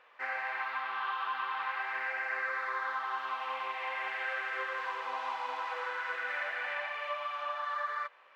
Sweeping Synth
Slowly playing a christian hymn, I think in English it is "At the cross"
calm, hymn, stereo